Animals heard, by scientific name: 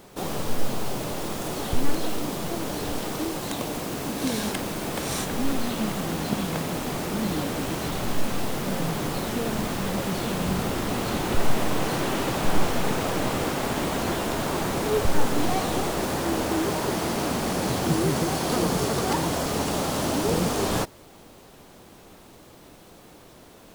Stenobothrus lineatus